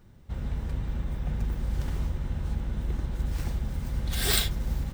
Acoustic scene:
car